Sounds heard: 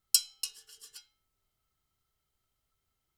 dishes and pots and pans, domestic sounds and home sounds